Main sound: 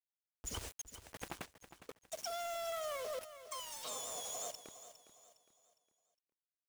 crying